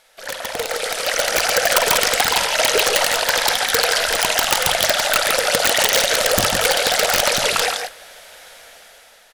water trickle 1
A small stream in the forest pouring over some rocks with an interesting sound. Loops quite seamlessly.Recorded with Zoom H4 on-board mics.
environmental-sounds-research, stream, field-recording, water, flow, trickle, river